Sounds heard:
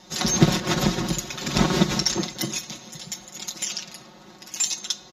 footsteps, keychain